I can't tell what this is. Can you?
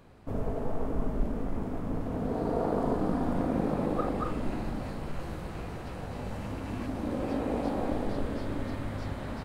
One helicopter flies over the street in the city.
Recorded at 2012-11-01.
city, helicopter, street, town, noise